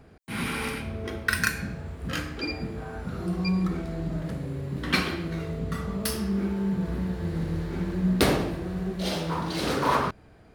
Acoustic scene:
cafe